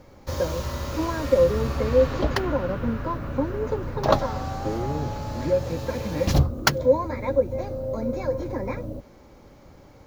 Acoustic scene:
car